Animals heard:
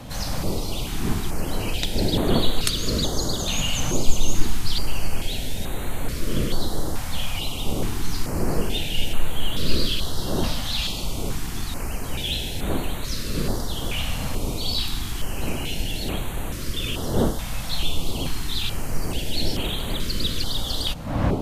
Black-and-white Warbler, Black-throated Blue Warbler, Eastern Wood pewee, Ovenbird, Red-eyed Vireo